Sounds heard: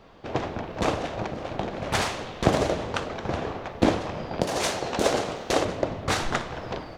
fireworks, explosion